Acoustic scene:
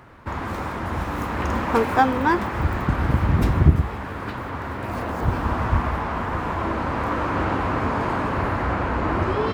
street